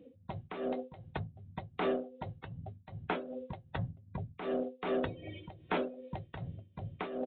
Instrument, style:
drum kit, rock